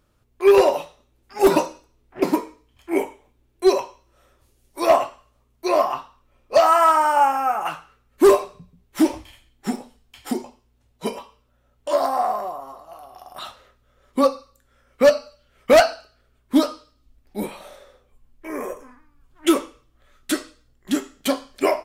(Male) Grunts and Yells
hy-ya, male, yell, scream, yells, grunt, man, anime, grunts, oof